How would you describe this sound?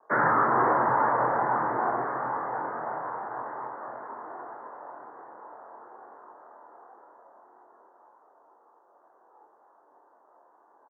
Crackin Noise Hit
riser, sound-effect, sweep